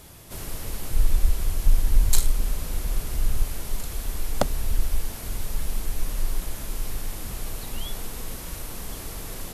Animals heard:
House Finch